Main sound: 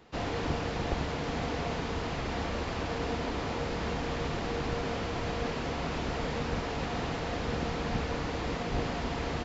fan